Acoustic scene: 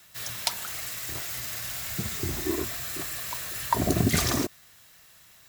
kitchen